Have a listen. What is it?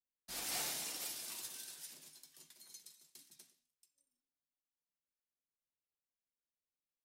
Windows being broken with various objects. Also includes scratching.